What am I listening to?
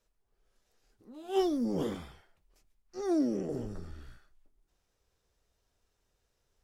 Fight Reaction Person 1-b
Male 65 y.o
punches, pain, fighting, aggression, hit, angry breath.